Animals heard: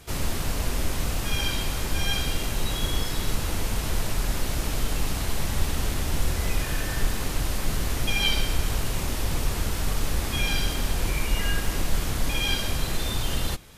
Blue Jay, Hermit Thrush, Ovenbird, Wood Thrush